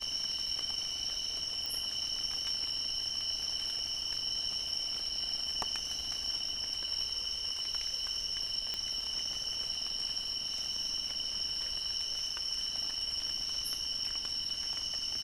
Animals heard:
White-eared Ground-Sparrow